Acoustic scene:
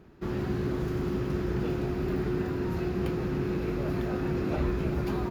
subway